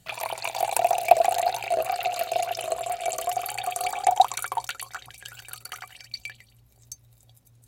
Continuous pour into empty glass, ice hitting metal